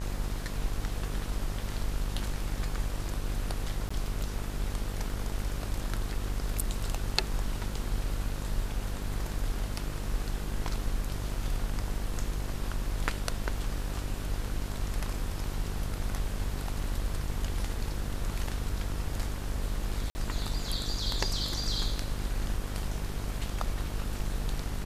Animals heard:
Black-and-white Warbler, Ovenbird